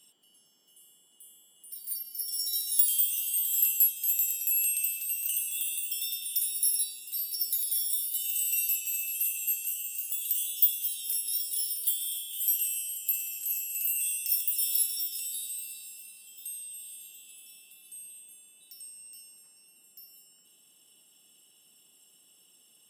Key Chimes 08 Sections-Inc-Pitch
Close-mic of a chime bar made from various size house keys, strummed in small sections increasing in pitch. This was recorded with high quality gear.
Schoeps CMC6/Mk4 > Langevin Dual Vocal Combo > Digi 003
airy, chimes, ethereal, fairy, jingle, keys, magic, metallic, sparkle, spell, ting, tinkle, tinkles